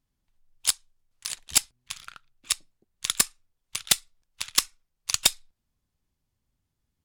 9mm Pistol Quick Load
9mm Taurus Pistol Various Quick Loaded